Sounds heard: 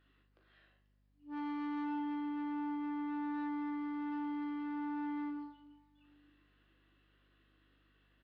wind instrument and woodwind instrument, musical instrument, music